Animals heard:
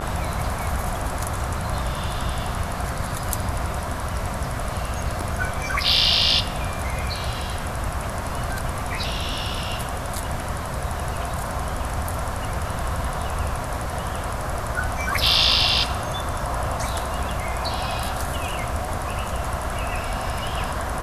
American Robin, Red-winged Blackbird